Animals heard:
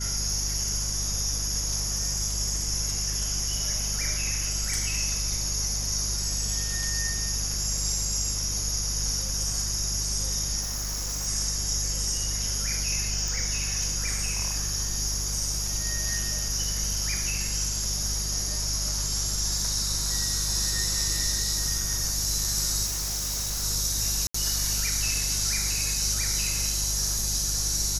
Black-faced Antthrush, Blue Ground Dove, Buff-breasted Wren, Plumbeous Pigeon